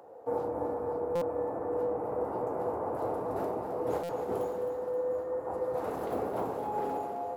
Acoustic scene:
bus